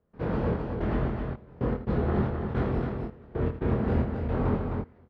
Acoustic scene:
subway station